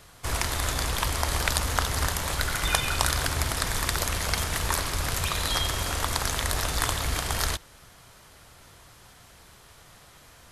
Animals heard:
Black-capped Chickadee, Wood Thrush, Yellow-bellied Sapsucker